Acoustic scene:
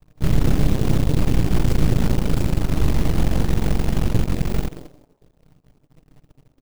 car